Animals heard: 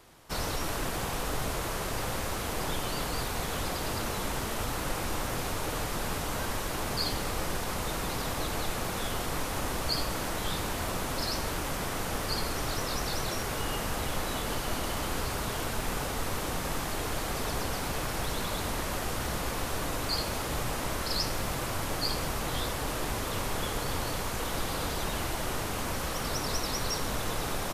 Dusky Flycatcher, Fox Sparrow, MacGillivray's Warbler, White-crowned Sparrow